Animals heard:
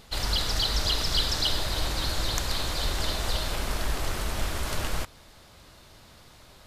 Ovenbird